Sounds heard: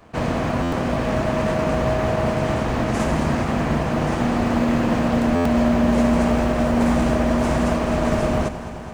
bus, motor vehicle (road), vehicle